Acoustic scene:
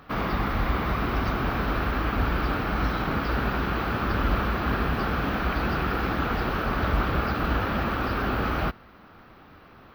park